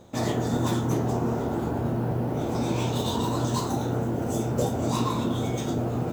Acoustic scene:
restroom